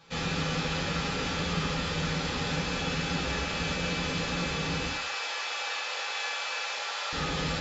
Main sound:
pump